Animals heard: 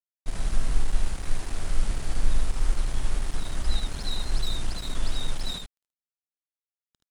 American Pipit, White-crowned Sparrow